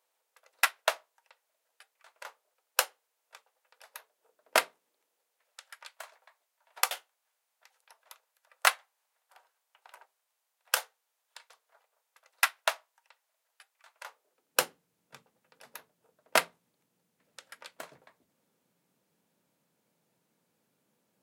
Briefcase Latch close
Stereo Recording of a briefcase latch
box, case, close, Cabinet, Briefcase, Latch